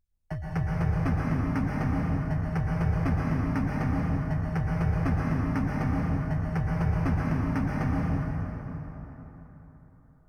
8 bit game loop 007 only drums long 120 bpm
120, 8, 8-bit, 8bit, 8bitmusic, 8-bits, bass, beat, bit, bpm, drum, electro, electronic, free, game, gameboy, gameloop, gamemusic, josepres, loop, loops, mario, music, nintendo, sega, synth